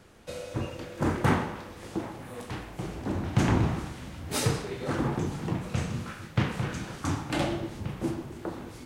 Rehersal Noise 2
The gaps between playing - voices and random sounds at writing sessions, May 2006. Recorded using Sony MZ0-R90 Portable Minidisc Recorder and Sony ECM-MS907 stereo mic.